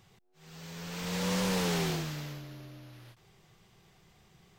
Logotype, Race 01
logo, logotype, race, rush, car, speed, game, fast